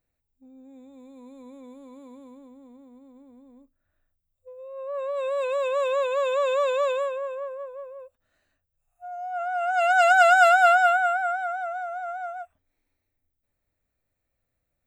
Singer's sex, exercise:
female, long tones